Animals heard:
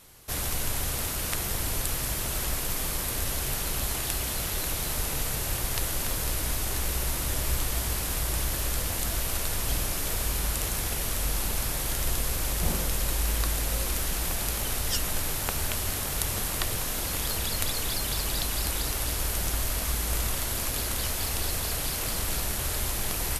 Hawaii Amakihi